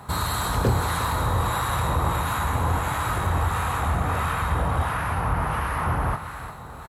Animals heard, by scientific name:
Neocicada hieroglyphica